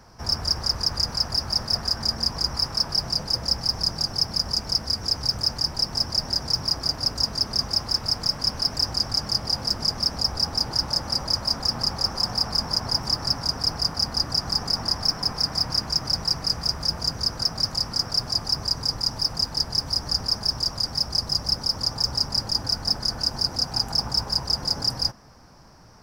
crickets car sounds
2x Rode-m5 in XY to Scarlett 2i2
Crickets and distant cars passing in urban ambience.
ambience, bugs, cars, chirp, chirping, cricket, crickets, field-recording, insects, nature, night, urban, XY-coincident